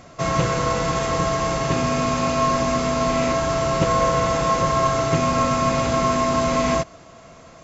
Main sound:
slide rail